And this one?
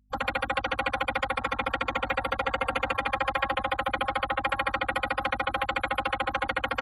Vehicle Motor Pump Idle Engine Stereo 02
Motor Pump - Idle - Loop.
Gear: Tascam DR-05.
car, engine, generator, idle, industrial, loop, machine, machinery, mechanical, motor, power, pump